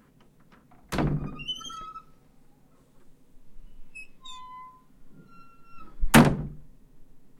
Closetdoor boom stereo verynear
wooden, closet, door